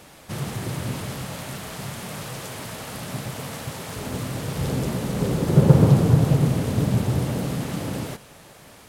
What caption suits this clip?
I found this awesome natural delay effect when i edited my records. If you pay attention, you'll notice the reflection of the lighting what caused the walls of the street.
ZoomH2N _ XY side
Name me if You use it:
Tamás Bohács